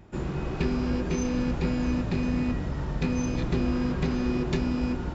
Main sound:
slide rail